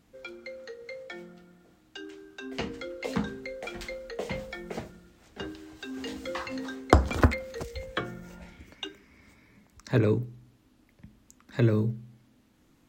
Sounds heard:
footsteps, phone ringing